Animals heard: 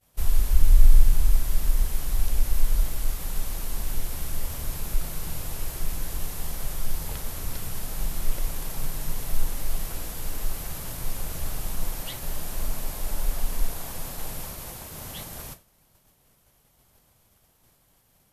Gray-crowned Rosy-Finch